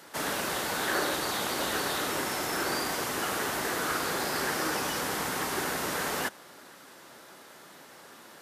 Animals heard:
Black-throated Green Warbler, Northern Parula, Ovenbird